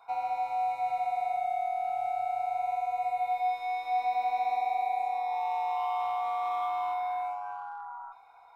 dbass made S48 04a mellow dtune
just a tweaked bit of electric bass
beat, processed